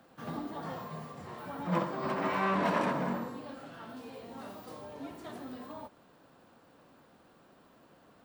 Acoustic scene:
crowded indoor